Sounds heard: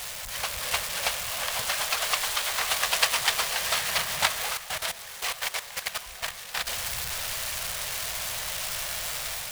rattle